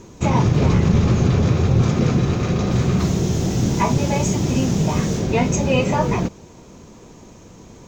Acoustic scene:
subway